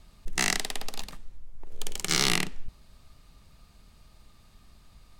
A floorboard creaking recorded with an NT5 on to mini disc